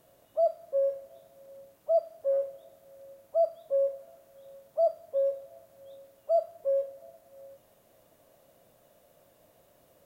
Käki kukkuu innokkaasti yhtäjäksoisesti lähellä, kaiku vastaa, kesä. Joku hyönteinen, muutoin hiljainen tausta.
Paikka/Place: Suomi / Finland / Kerimäki
Aika/Date: 08.07.1997